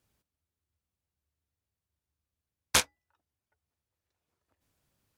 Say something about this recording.
Handmade wooden crossbow as would be authentic to the medieval time period. Cock and Dry Fire, several takes. Unedited original studio recording. Only talking between takes was deleted. AKG C414 > Symetrix 528e > ProTools 96 i/o.